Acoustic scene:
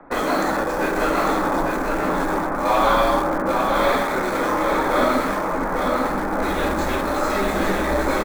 cafe